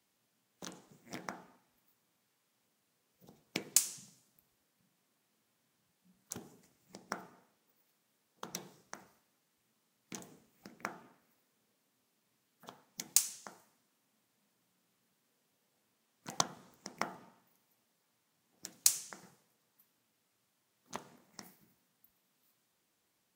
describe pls
Stove knob ignition light
igniting the stove using a knob
cooking, ignition, kitchen, knob, light, oven, stove